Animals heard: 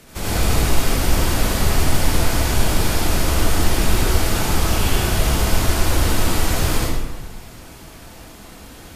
Red-eyed Vireo